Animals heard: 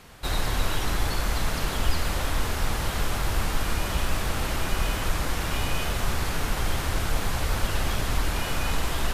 Red-breasted Nuthatch, Winter Wren